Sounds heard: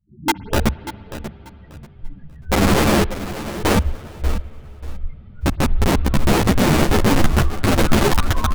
thunder, thunderstorm